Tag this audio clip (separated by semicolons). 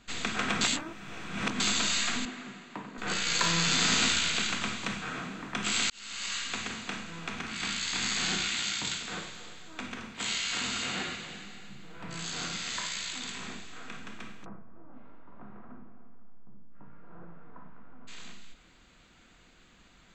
chair; slow; rocking